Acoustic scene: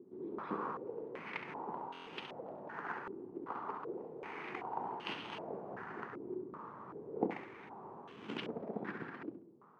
park